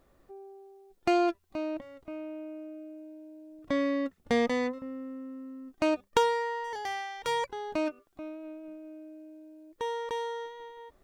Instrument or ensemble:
acoustic guitar